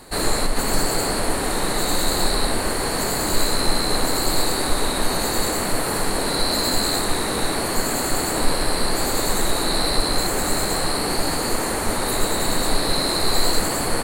Rivers and crickets in Chinese town (Songpan)